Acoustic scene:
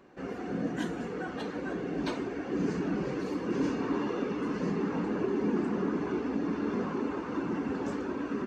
subway